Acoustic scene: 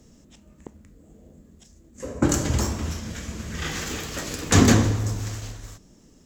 elevator